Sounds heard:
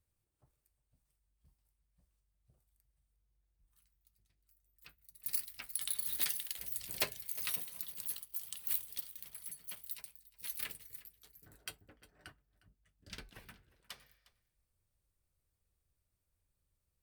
door open close, footsteps, keychain